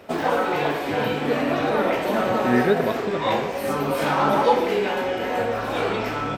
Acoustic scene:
crowded indoor